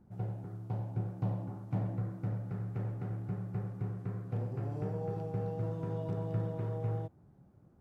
Shaman Frame Drum with Om Mantra Chanting 1
130-bpm, chant, chanting, drum, drum-loop, drums, healing, journey, mantra, percussion, percussion-loop, percussive, shaman, shamanic, sound, vibration